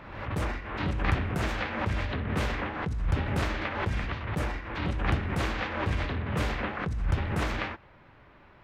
Oil Can't Loop
BPM, Drum, Loop, hop